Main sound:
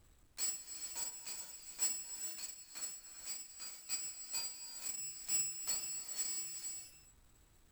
hammer